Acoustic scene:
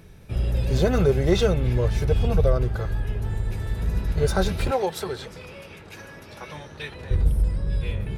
car